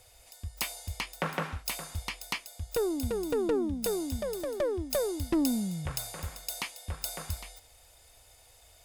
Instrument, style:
drum kit, latin